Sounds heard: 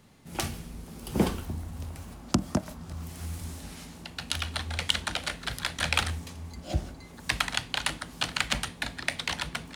footsteps, keyboard typing